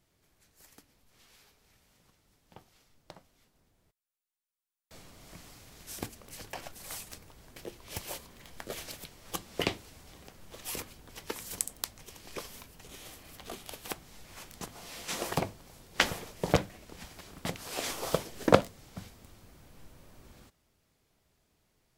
concrete 11d sneakers onoff
Putting sneakers on/off on concrete. Recorded with a ZOOM H2 in a basement of a house, normalized with Audacity.